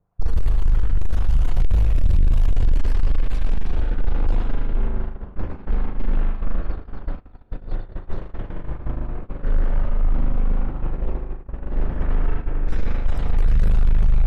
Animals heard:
American Robin, Ovenbird